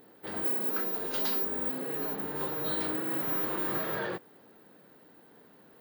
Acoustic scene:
bus